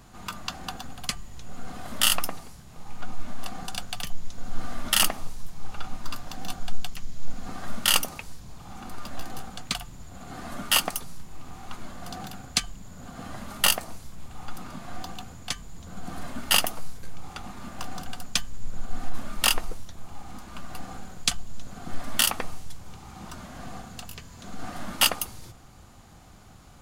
Rowing Machine With Hawk
From a session on the rowing machine outside with a Hawk in the backround.